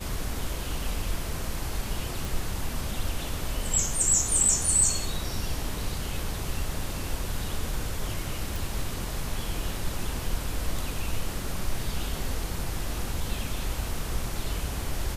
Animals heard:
Black-throated Green Warbler, Blackburnian Warbler, Ovenbird, Red-eyed Vireo